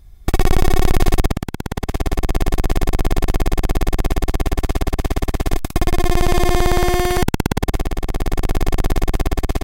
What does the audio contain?
APC-Scape3
APC, Atari-Punk-Console, diy, drone, glitch, Lo-Fi, noise